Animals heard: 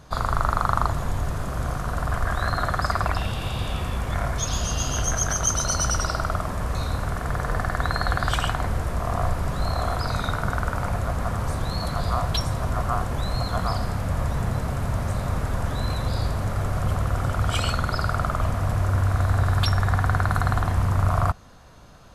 Common Grackle, Downy Woodpecker, Eastern Phoebe, Red-winged Blackbird